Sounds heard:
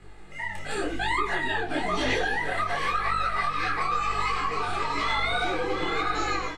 giggle, laughter, human voice